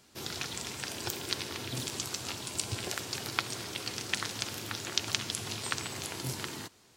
Retreating Earthworms
A mono field-recording of hundreds of epigeal worms retreating from the daylight in a wormery after the lid has been removed. "And the worms ate into his brain". Rode NTG-2 > FEL battery pre-amp > Zoom H2 line in.